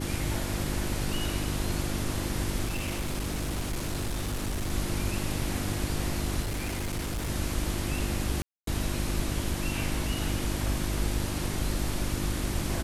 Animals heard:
Great Crested Flycatcher